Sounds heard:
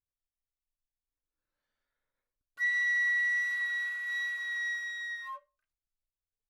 wind instrument and woodwind instrument, musical instrument, music